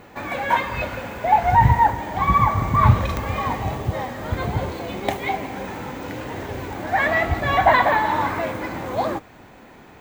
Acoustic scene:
residential area